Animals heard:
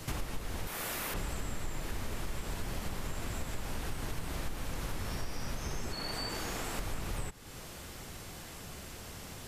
Black-throated Green Warbler, Golden-crowned Kinglet